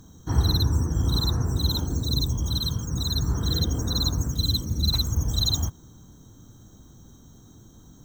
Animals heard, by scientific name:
Allonemobius allardi